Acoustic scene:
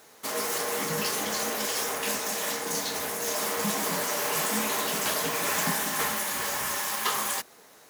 restroom